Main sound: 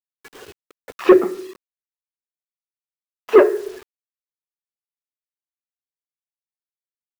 sneeze